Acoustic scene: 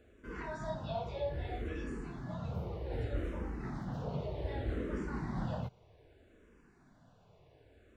subway